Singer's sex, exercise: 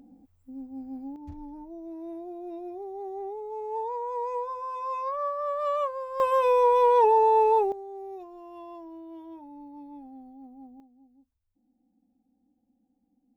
male, scales